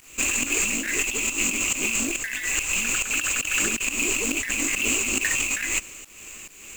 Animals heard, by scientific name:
Boana bischoffi, Leptodactylus latrans, Sphaenorhynchus surdus